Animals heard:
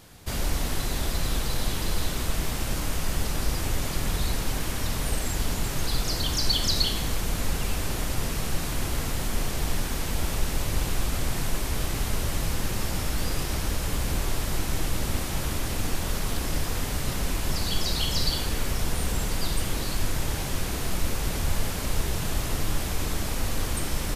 Black-throated Green Warbler, Ovenbird